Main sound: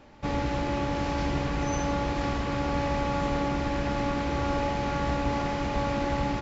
fan